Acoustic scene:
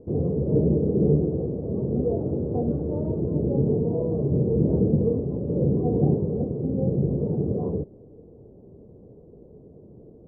subway